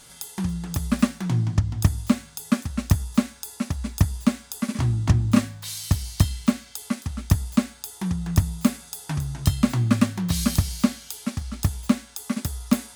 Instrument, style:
drum kit, jazz